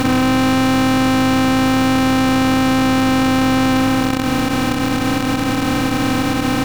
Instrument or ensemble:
contrabass